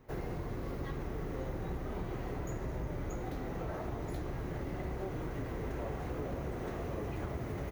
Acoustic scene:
crowded indoor